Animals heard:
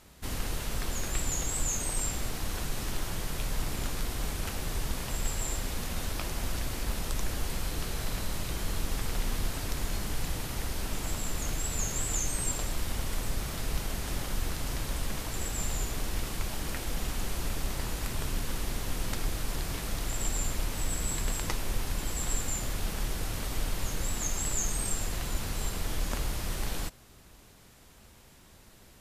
Black-and-white Warbler, Golden-crowned Kinglet, Winter Wren